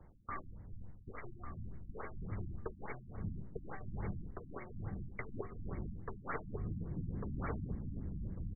Sliding Metal Rob Against Copper Pipe (Sounds like Sword)
Hitting and sliding metal rod against copper pipe. Sounded similar to a sword.
battle, sword, hit, ring, fight, clang, chang, knight, sliding, Pipe, medieval, blade, combat, metal, swords, sword-fight, clank, ching